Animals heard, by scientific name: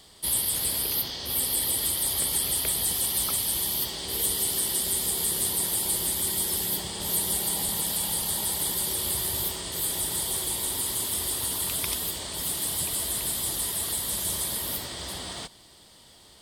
Yoyetta regalis